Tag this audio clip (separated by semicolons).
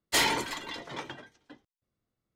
debris; shatter; smashing; recording; breaking